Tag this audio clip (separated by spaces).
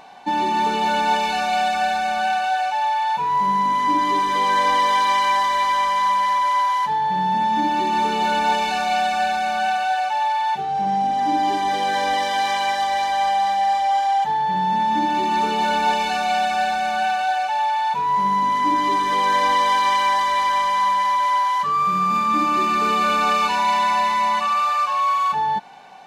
background calming music Orchestra